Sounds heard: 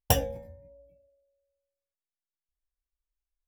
thump and thud